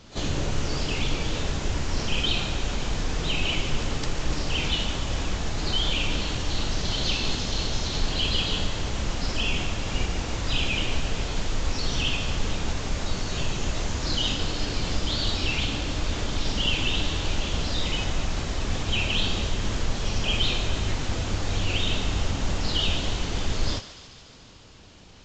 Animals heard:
Black-and-white Warbler, Mourning Warbler, Ovenbird, Red-eyed Vireo